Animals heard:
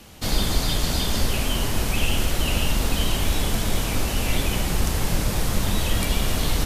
Ovenbird, Red-eyed Vireo, Scarlet Tanager, Veery